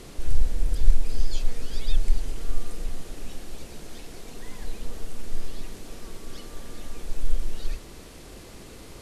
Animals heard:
House Finch